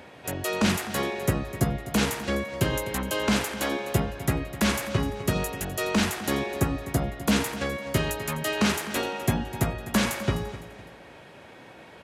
Autumn Loop
I nice little loop created to work as a Ringtone for my cellphone.I used the Clap and some bits of the Rap Loop (Just cut a sound out).